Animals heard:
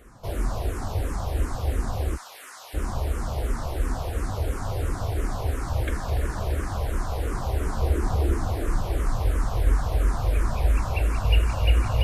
Northern Flicker